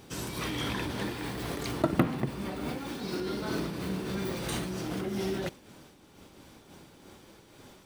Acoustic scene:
restaurant